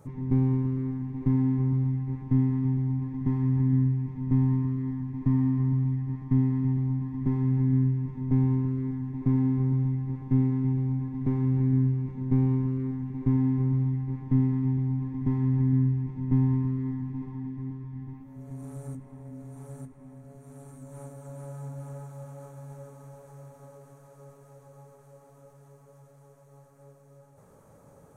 A mixture of a repeated guitar note at 120bpm, choirs and synthesised sounds - one of many I have made for use as intros/backgrounds to give an unearthly feel. Part of my Atmospheres and Soundscapes pack which consists of sounds designed for use in music projects or as backgrounds intros and soundscapes for film and games.